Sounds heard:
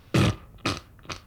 fart